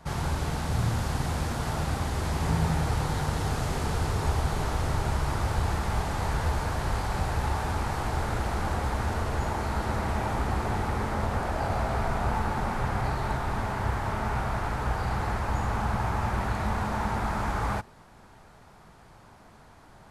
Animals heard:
unidentified bird